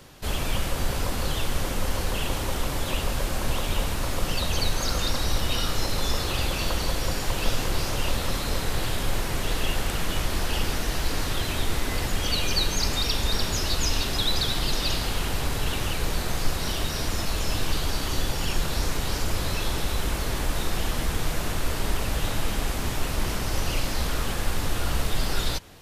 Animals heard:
American Crow, Hermit Thrush, Indigo Bunting, Red-eyed Vireo